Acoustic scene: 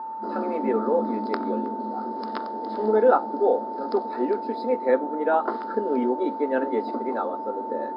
car